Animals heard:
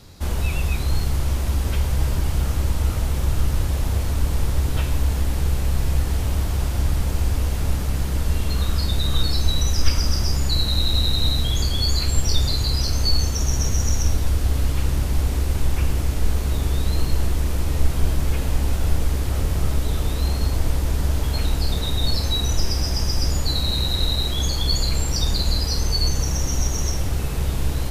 American Robin, Eastern Wood pewee, Winter Wren